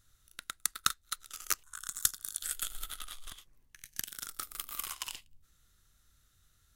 Chomping on celery. Most of the breathing and chewing have been edited out. Enjoy!